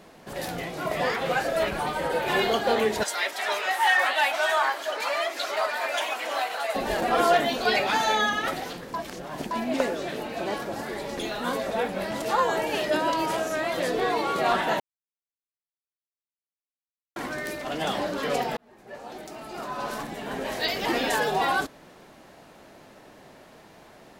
GL Hallway 3
Medium/Heavy high school hallway noise in between classes. Mic is moving against the flow of students to give the passing by effect.
betwen-classes, hs, hallway, high-school, students, talking